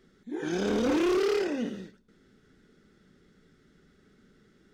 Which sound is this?
Chainsaw II
A sound chainsaw makes.
beatbox, chainsaw, cutting, machine, mouth